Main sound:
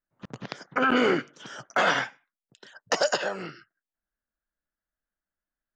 throat clearing